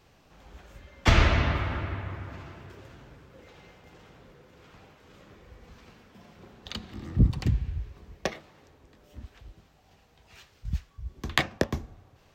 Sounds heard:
door open close, footsteps, wardrobe drawer open close